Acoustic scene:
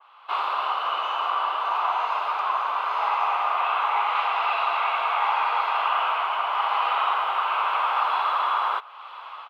subway station